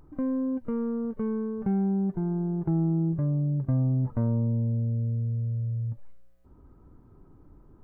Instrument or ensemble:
electric guitar